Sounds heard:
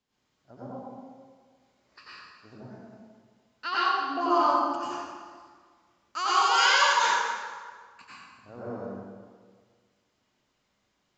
speech, human voice